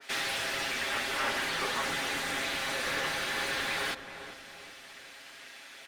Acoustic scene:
restroom